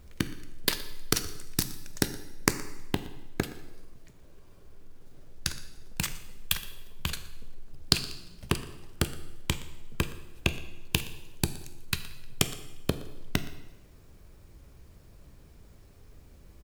forest stick sticks wood stone hit carpenter woodcutter axe handmade manual work craft crafting handcraft handcrafting 3
work, carpenter, handmade, axe, wood, stone, craft, handcrafting, sticks, stick, forest, crafting, handcraft, woodcutter, manual, hit